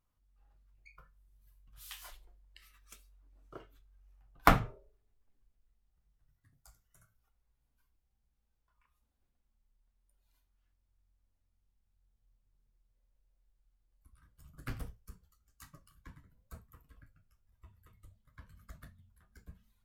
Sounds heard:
keyboard typing